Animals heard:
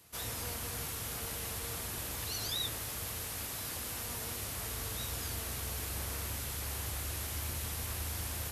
Hawaii Amakihi